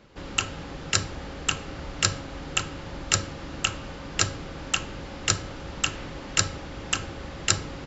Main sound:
valve